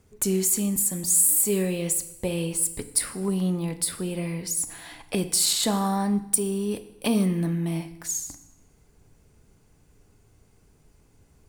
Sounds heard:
female speech and woman speaking, human voice, speech